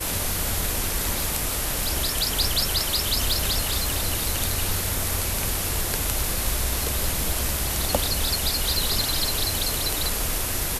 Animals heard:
Hawaii Amakihi